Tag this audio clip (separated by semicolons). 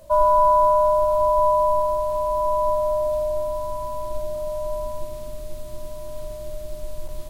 bells; chimes; decca-tree; music; orchestra; sample